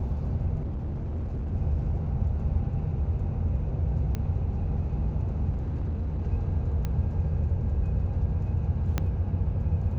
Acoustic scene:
car